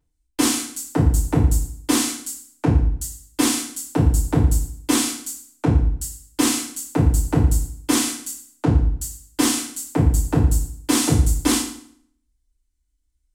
Loop 160 BPM 8 BARS
snare, house, glitch, bpm, kick, dubstep